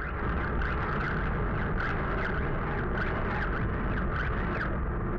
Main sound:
slide rail